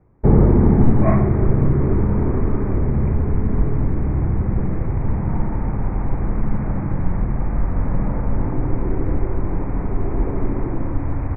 a brief encounter with a B17 Flying Fortress 'Sally B' as she flew over Belfast on the 14 Sept. 2013. General background noises include dogs barking, children playing in the distance and a garden strimmer being used nearby. Minor trim and fade at either end and normalized/exported with audacity. I have a couple more shorter clips that I will upload...